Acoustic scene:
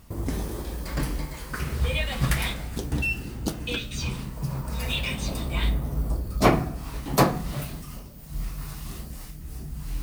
elevator